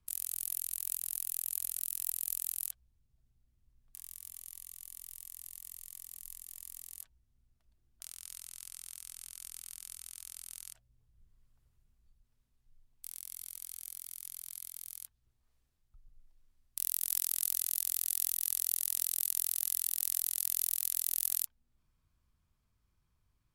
Electric Sparker
Recorded this awesome tool my furnace repair man was using called a "Pilot Sparker." I recorded it in my professional ISO booth with a Lewitt LCT 640 microphone in Omni then in cardiod at various distances from the microphone.
Perfect for a tazer, shock sounds, ripped part electrical lines, shocks, weapons. Enjoy!
electrical, futuristic, electricity-lines, tazer, weapons, electrocution, taser, electricity, pilot-sparker, pulsing, electric-sizzle, power-lines, shock, buzzing, shocks, electric-shocks, sparker